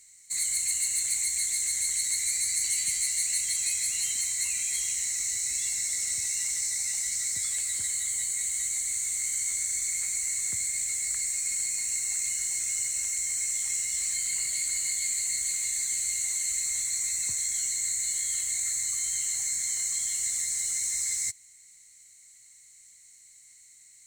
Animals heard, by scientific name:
Tanna japonensis